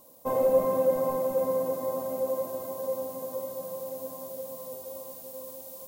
music heard in the distance